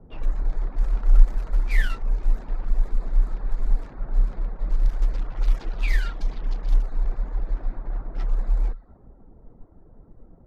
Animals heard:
Hairy Woodpecker, Ovenbird, Veery